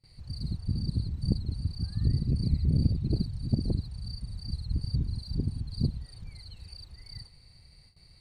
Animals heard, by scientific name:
Gryllus campestris